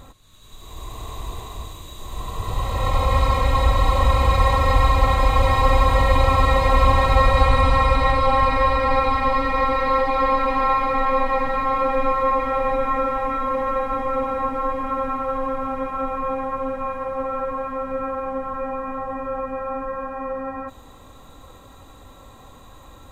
ambience 02 darkgrey
Sound 2/4, the second lowest note - thus dark grey, of my epic ambience pack.
Created in Audacity by recording 4 strings of a violine, slowing down tempo, boosting bass frequencies with an equalizer and finally paulstretch. Silence has been truncated and endings are faded.
ambient, soundscape, space, atmos, drone, deaf, ambiance, tension, thrill, dramatic, atmosphere, numb, ambience, suspense